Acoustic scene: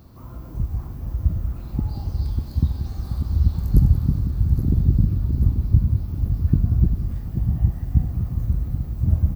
residential area